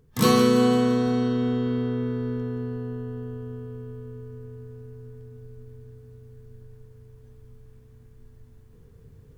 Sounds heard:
acoustic guitar, guitar, plucked string instrument, musical instrument, music